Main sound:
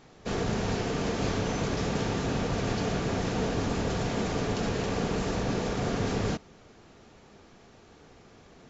fan